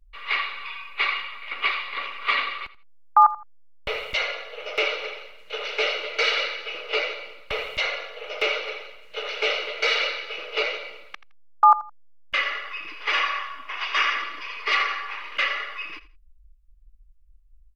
Garage Percussion Loops
Several loops and cuts from a recording of me making noise in my garage. Here's an idea of what's in my garage: For the percussion section of my garage orchestra, I have two of those really old-fashion metal garbage cans, with lids (together they make excellent drums;), about 10 steak skewers - which are fun to drop on the trashcan lids - , yard sticks and brooms. For the woodwinds, PVC pipes, a few short metal pipes. For the strings I have some cables to tie up then pluck, scrape and hit. That's about all... :)
noisy, industrial, lo-fi, percussive, loop, drums